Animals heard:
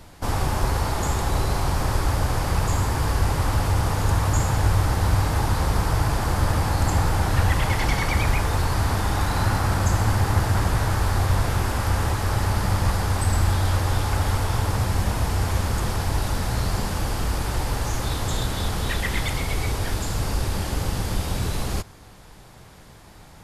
American Robin, Black-capped Chickadee, unidentified bird